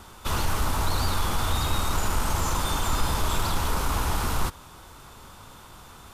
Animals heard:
Blackburnian Warbler, Eastern Wood pewee, Red-eyed Vireo